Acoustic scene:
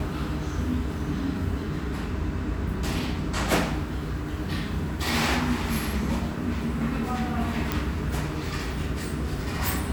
restaurant